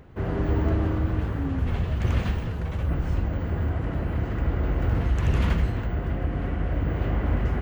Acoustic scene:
bus